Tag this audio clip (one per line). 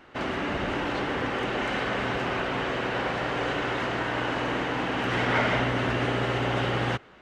field-recording
construction